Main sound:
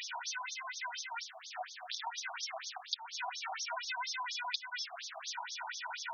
mosquito